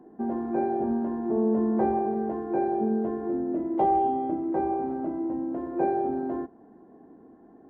Piano loops 013 octave down short loop 120 bpm
Piano, bpm, free, 120bpm, reverb, 120, loop